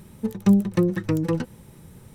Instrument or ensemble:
acoustic guitar